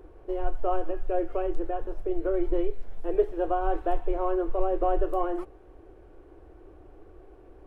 A recording of a horse race track side at a country race meet in Beaudesert.
Crowd, Horses, Loudspeaker, Shouting, Talking